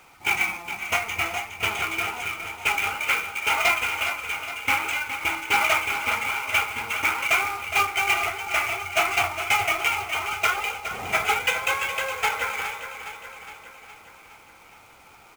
Constant Strum of Intonarumori
s, synthetic, horrible, sound